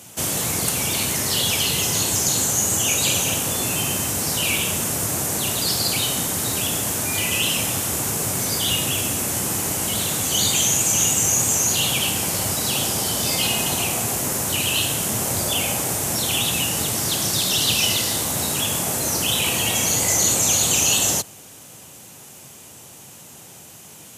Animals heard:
Black-and-white Warbler, Ovenbird, Red-eyed Vireo, Wood Thrush